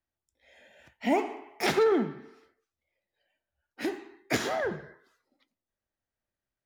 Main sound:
sneeze